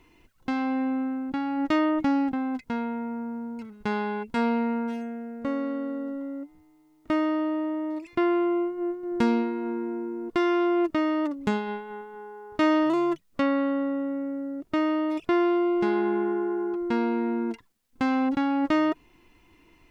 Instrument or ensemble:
acoustic guitar